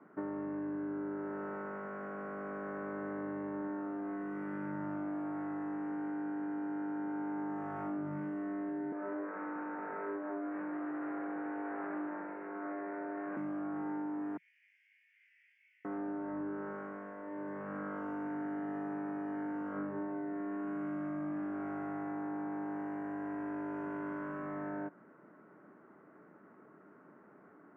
A strange machine recorded at different positions in beerserk brewery
bassy, beerserk, brewery, industrial, machine, roar